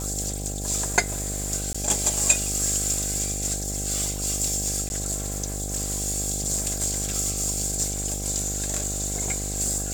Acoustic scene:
kitchen